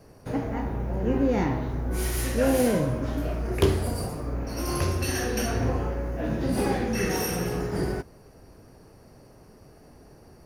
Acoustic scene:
cafe